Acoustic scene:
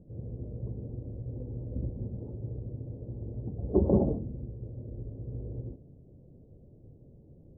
kitchen